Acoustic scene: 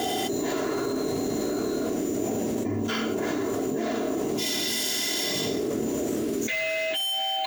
elevator